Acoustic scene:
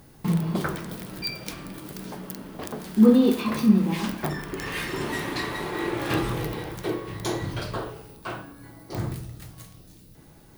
elevator